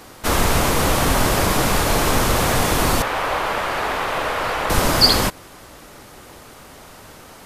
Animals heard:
Dusky Flycatcher, Fox Sparrow